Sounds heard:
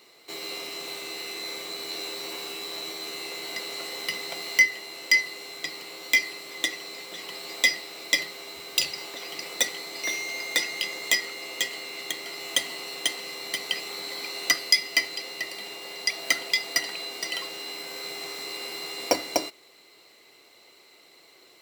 cutlery dishes, phone ringing, vacuum cleaner